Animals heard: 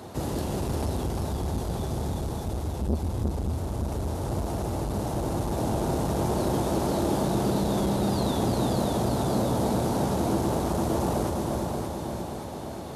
Red-winged Blackbird